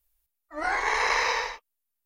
An avian monster, or something else entirely.
Recorded into Pro Tools with an Audio Technica AT 2035 through the Digidesign 003's preamps. Some pitch shifting and layering.
bird, monster, growl, avian, beast, roar, creature, monstrous